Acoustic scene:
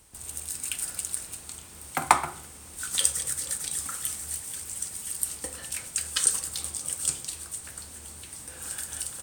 restroom